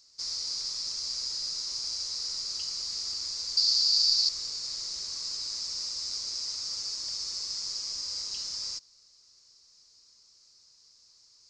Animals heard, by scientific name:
Sphaenorhynchus surdus